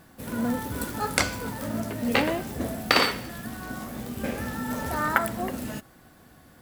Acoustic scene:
restaurant